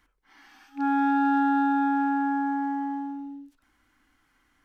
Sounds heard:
wind instrument and woodwind instrument, musical instrument, music